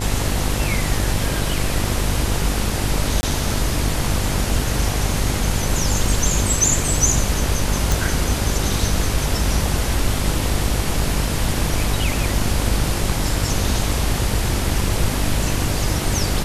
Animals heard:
Rufous-tailed Hummingbird